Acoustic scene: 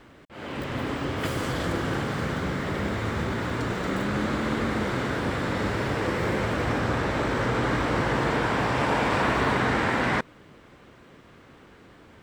street